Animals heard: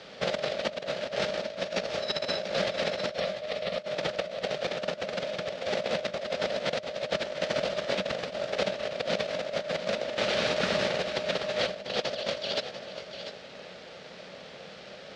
Black-throated Green Warbler, Ovenbird